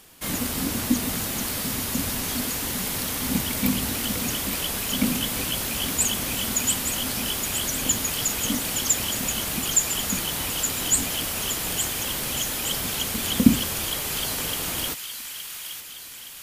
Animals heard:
Mouse-colored Penduline-Tit